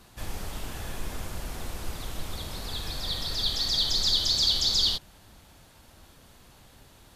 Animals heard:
Blue Jay, Ovenbird, Red-eyed Vireo